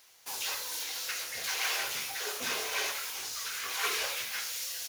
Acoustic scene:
restroom